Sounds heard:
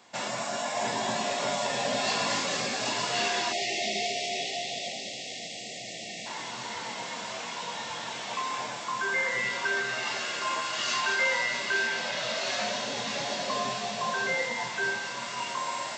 phone ringing, vacuum cleaner